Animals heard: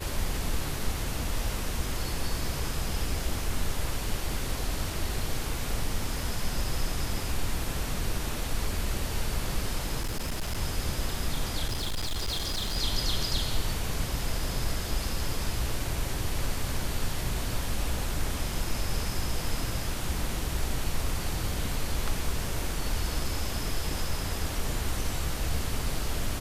Dark-eyed Junco, Ovenbird